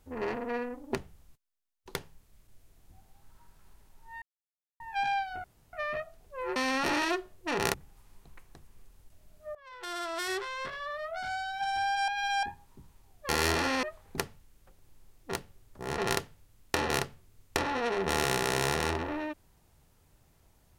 Squeaky creaking door
I closed my door a few times and recorded the noise it was making.
field-recording, old, open, wood